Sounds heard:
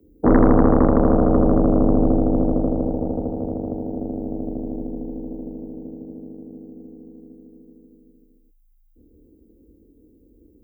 piano, keyboard (musical), musical instrument, music